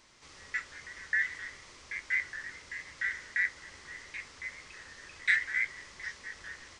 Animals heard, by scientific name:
Boana bischoffi